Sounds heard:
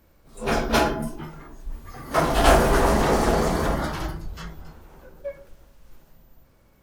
sliding door, door, domestic sounds and home sounds